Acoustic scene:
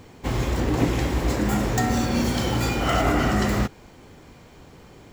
restaurant